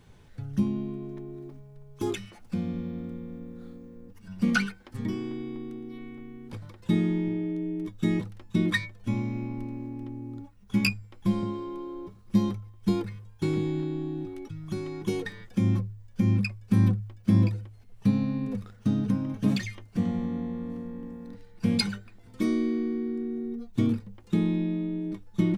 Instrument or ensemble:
acoustic guitar